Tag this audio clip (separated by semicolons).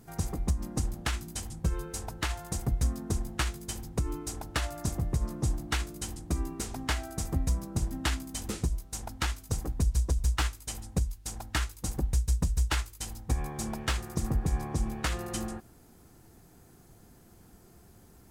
synth; loop; electronic; electro; bass